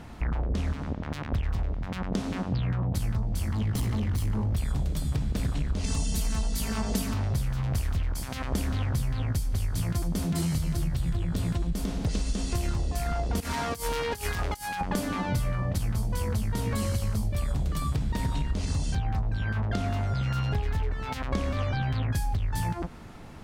Short but effective original gamer's loop at 150 BPM, Key of D-minor.